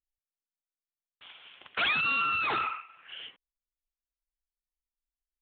A woman scream that I made for a school project